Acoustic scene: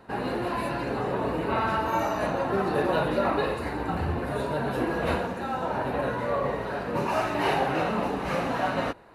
cafe